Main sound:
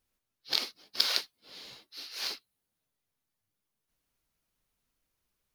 sniff